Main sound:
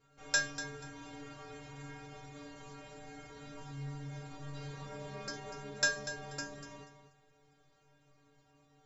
valve